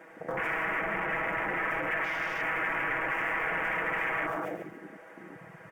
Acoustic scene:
crowded indoor